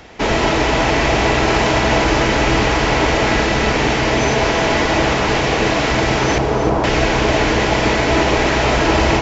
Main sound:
fan